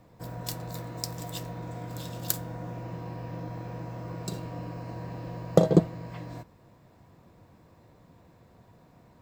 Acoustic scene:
kitchen